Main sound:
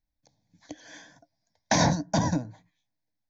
cough